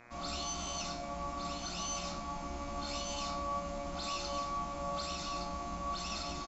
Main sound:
slide rail